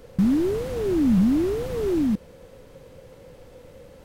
bonnard elsa 2012 13 son3
//////// Made using Audacity (only):
Generate
- sound : sifflet
Sinusoïde
Frequence 1320 – 440
Amplitude 0, 1 - 0,8
- Sound: sifflet
Sinusoïde
Frequence 440 – 1320
Amplitude : 0, 8 – 0,1
Vitesse changed : 157 – 60
Duplicate the two sound
Create a second mono tracks
Generate Red Nois : 0,3
then mix them all together on one track
Reduction of sound level for a fade out (manual)
Normaliser : -0,3db
//////// Typologie
////// Morphologie: X continue complexe
- Masse: son seul complexe
Timbre doux futuriste et parasitaire (mixé avec bruit)
- Grain: rugeux et constant
- Allure: stable pas de vibrato légère ondulation
- Attaque: douce et constante
- profil mélodique: petite variation glissante
- profil de masse / Calibre : son couplé à du bruit
alien, audacity, Fi, noise, scie, sifflet